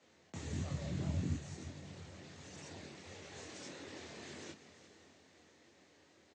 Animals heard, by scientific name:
Aleeta curvicosta